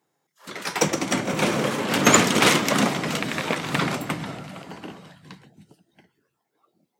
Door-Garage Door-Open-03
This is the sound of a typical garbage door being opened.